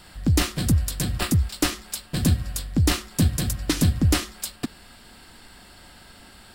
Drumloop 96BPM - En marcha
This is a beat I made more than ten years ago (oh my god, how time flies!). "En marcha" is a way to say in my native language (Spanish) "let's go". I chose this name because this beat inspires me a lively attitude to go forward. And funny (because the 'swing' or 'shuffle').
This drumloop is a mix between a variation of a famous Jungle beat and some basic drum elements.
Hope you enjoy it!